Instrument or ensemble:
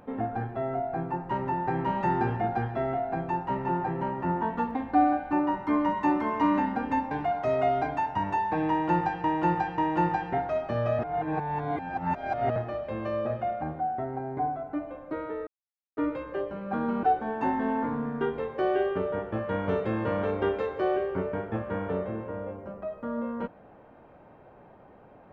solo piano